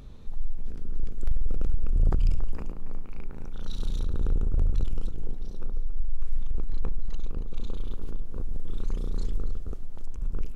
I recorded my cat Tails eating a treat. She was purring and making weird noises as she ate. Have fun! It's cool to speed it up / slow it down :D
cat, eating, field-recording, purring, sound, weird